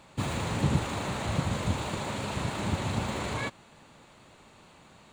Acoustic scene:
street